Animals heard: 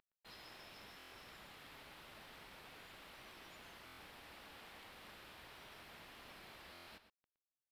Brown Creeper, Winter Wren